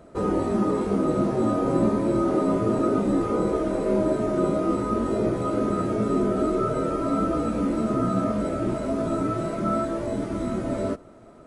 Ambience Space
This is the ambient sound of a space port or something similar